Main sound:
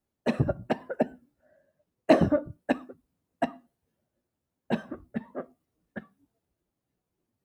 cough